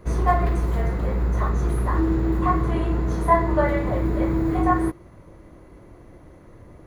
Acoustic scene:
subway